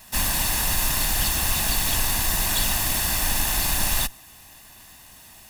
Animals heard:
House Finch